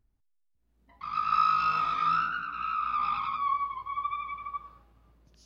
Creepy sound 2* , by FURRY
This sound was created when washing the window :D
Horror, Creepy, Scary